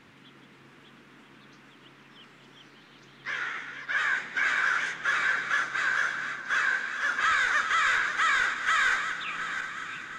ANML M Ext Crow Calls Single1
More crows in my Los Angeles neighborhood.
Recorded with: Sanken CS-1e, Sound Devices 702t
birds, city, crow, field-recording, wildlife